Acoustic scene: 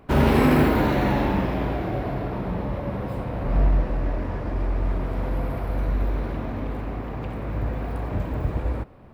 street